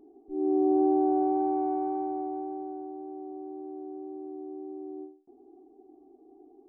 minimoog vibrating F#4
Short Minimoog slowly vibrating pad
short-pad, electronic, synth, pad